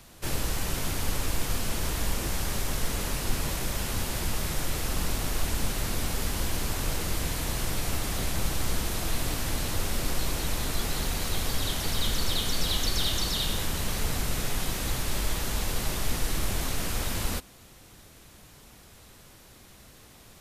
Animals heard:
Ovenbird